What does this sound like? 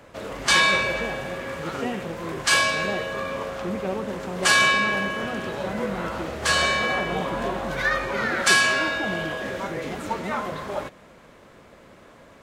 A walk around Monterosso, Cinque Terre, Italy. 2015-04-07.
Recorded with a Zoom H6, XY mic @ 90º setting.
- joaquin etchegoyen
bay, bell, cinque-terre, crowd, italy, monterosso, people, sea, tourists, water